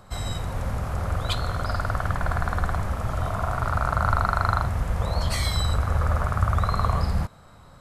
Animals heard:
Common Grackle, Eastern Phoebe, unidentified bird